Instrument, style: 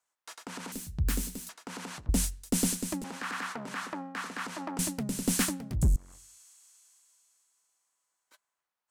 drum kit, hiphop